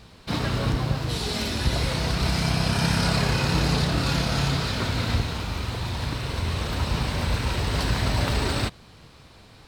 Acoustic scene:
street